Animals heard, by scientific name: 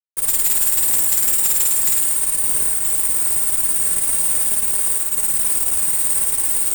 Decticus albifrons